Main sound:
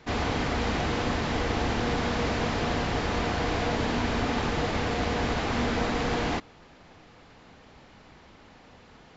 fan